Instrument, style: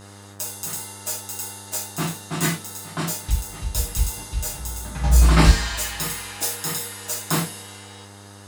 drum kit, jazz